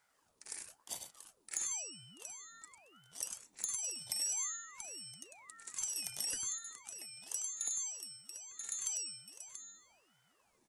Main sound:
bicycle